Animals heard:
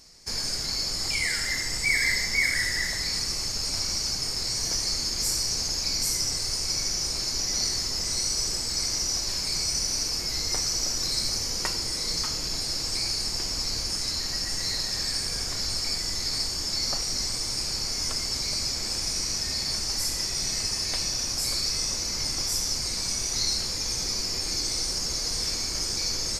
Amazonian Barred-Woodcreeper, Black-faced Antthrush, Buff-throated Woodcreeper, unidentified bird